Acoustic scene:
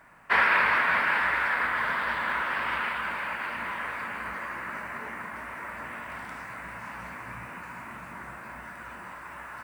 street